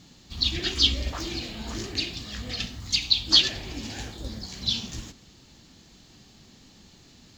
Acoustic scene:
park